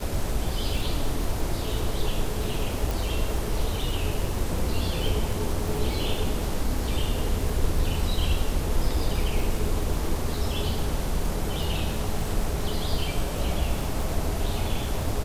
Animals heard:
Red-eyed Vireo